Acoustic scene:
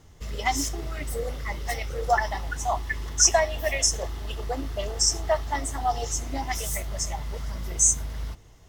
car